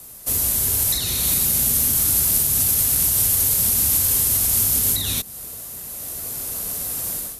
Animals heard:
Northern Flicker